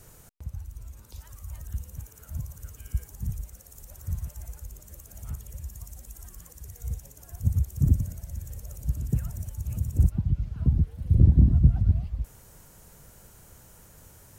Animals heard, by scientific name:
Omocestus viridulus